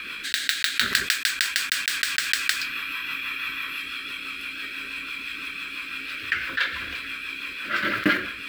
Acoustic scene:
kitchen